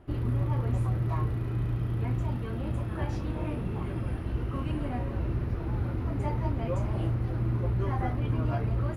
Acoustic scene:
subway